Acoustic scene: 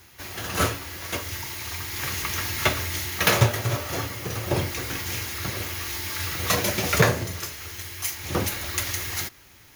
kitchen